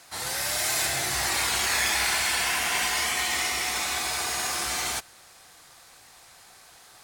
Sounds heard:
vacuum cleaner